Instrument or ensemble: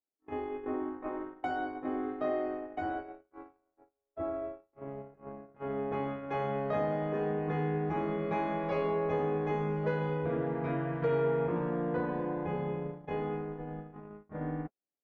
solo piano